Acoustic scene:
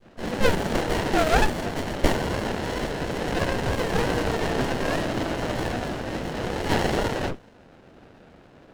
park